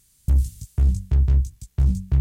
Lofi recording, analog Yamaha MR10 Drum Machine raw beat. 80's classic drum machine.